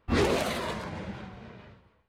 Fighter Jet 3
Celebrations took place in İzmit yesterday (on 25 June) on the 101st anniversary of its liberation during our war of independence against occupying forces. I recorded this fighter jet during its flight with TW Recorder on my iPhone SE 2nd Generation and then extracted some sections where not much except the plane itself was heard.
airplane, flyby, F16, F-16, aircraft, jet, flight, fighter-jet, flying, plane, aeroplane, military, warplane, fly, fighter